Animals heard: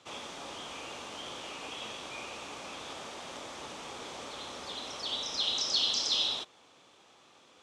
Ovenbird, Scarlet Tanager